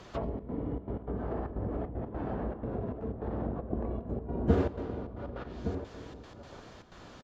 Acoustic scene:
crowded indoor